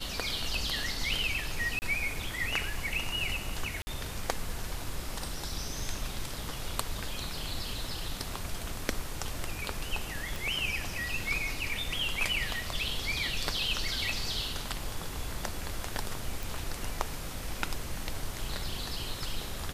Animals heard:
Black-throated Blue Warbler, Chestnut-sided Warbler, Mourning Warbler, Ovenbird, Rose-breasted Grosbeak